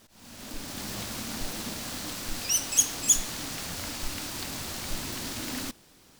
Female Tawny in the rain
Female Tawney owl calling in a summers night rain shower.
Rain-birds, Owl, Tawny-owl